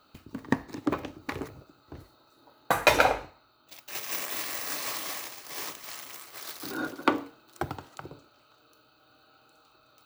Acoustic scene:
kitchen